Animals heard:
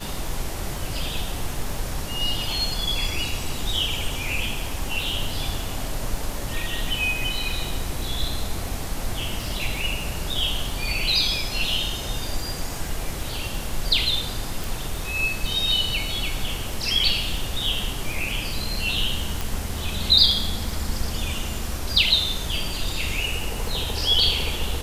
Black-throated Blue Warbler, Blackburnian Warbler, Blue-headed Vireo, Hermit Thrush, Red-eyed Vireo, Scarlet Tanager